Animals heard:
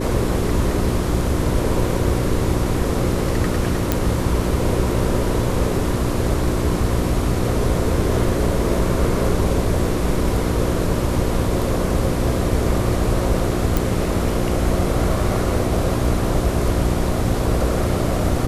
unidentified bird